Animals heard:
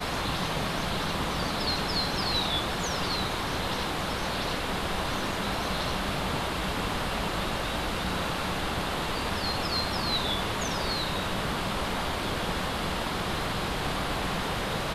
Cabanis's Ground-Sparrow